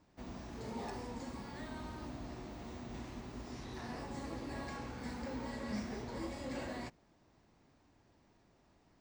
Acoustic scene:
cafe